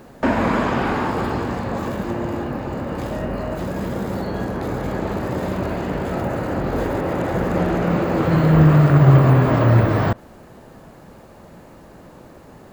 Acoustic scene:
street